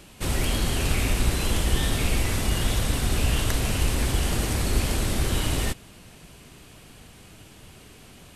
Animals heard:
Eastern Wood-Pewee, Scarlet Tanager, Wood Thrush